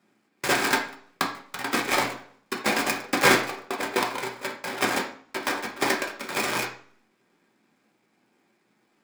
mixing glass pieces